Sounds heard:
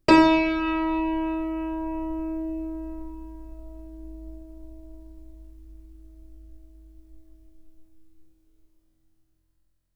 piano, keyboard (musical), musical instrument, music